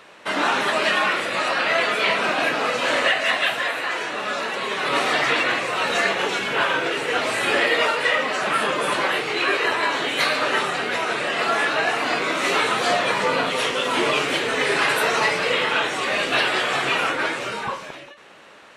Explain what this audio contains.
01.10.10:18.00-18.30. the Sweetness exhibition vernissage in Arsenal Gallery on Old Market Square in Poznan/Poland.